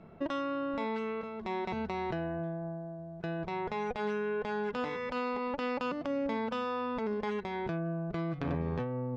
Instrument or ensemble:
acoustic guitar